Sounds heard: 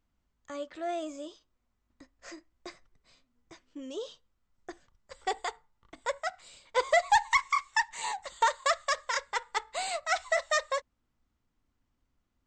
laughter, human voice